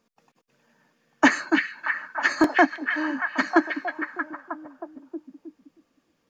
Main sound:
laughter